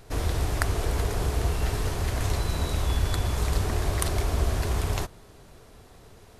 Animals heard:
Black-capped Chickadee